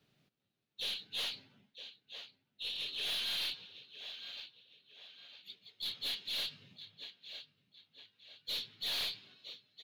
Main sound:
sniff